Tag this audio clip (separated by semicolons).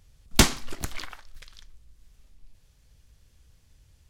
bottle; hit; splash; water